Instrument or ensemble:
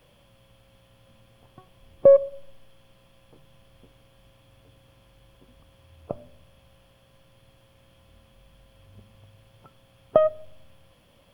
electric guitar